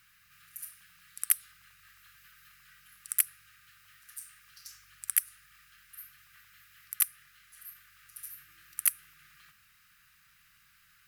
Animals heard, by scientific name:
Parasteropleurus perezii